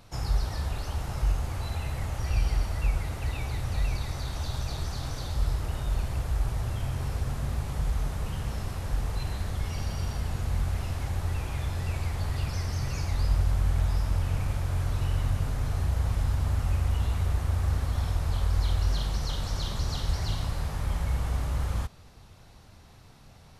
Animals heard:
Eastern Towhee, Northern Cardinal, Ovenbird, Yellow Warbler